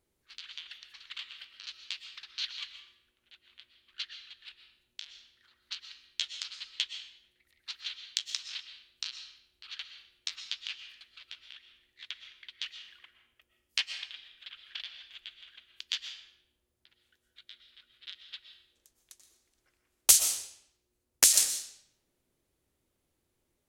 An assortment of sounds made using a cloth bag full of glass marbles.